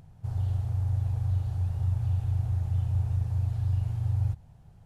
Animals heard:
Red-eyed Vireo